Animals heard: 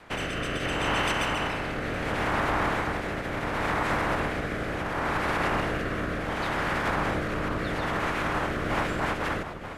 American Goldfinch, Northern Flicker